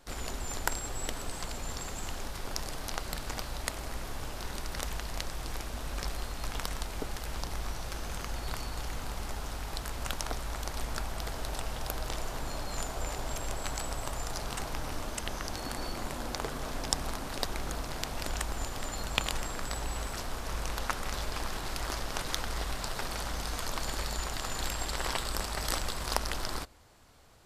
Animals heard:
Black-throated Green Warbler, Golden-crowned Kinglet, Ovenbird